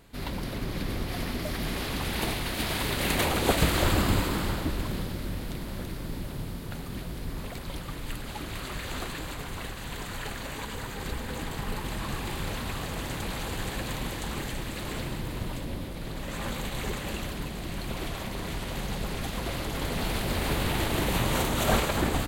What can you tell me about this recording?
javea mar rocas y canalito cercano2
Mediterranean sea recorded on a flat rock shore (Jávea, May, midnight, calm weather). There are distant waves and the water streaming through a small canal in the rocks. We can hear the streaming water flowing close.
Binaural recording (head-worn Soundman OKM II Studio Klassik + A3, zoom h4n recorder)
binaural, mediterranean, rocks, sea, streaming, water, waves